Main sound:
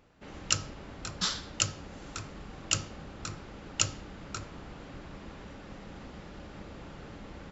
valve